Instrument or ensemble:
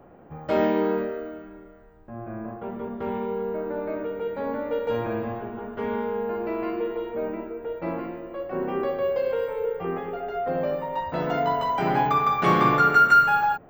solo piano